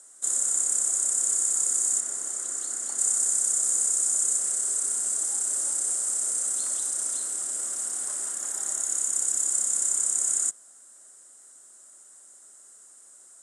Grasshoppers, and various insects. Summer, meadow, sun
meadow, grasshoppers, insects, sun, summer